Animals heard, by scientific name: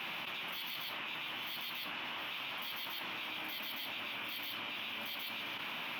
Pterophylla camellifolia